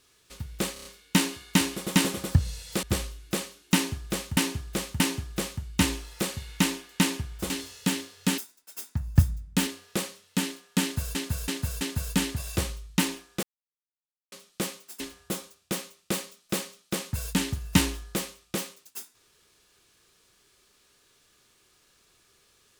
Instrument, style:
drum kit, soul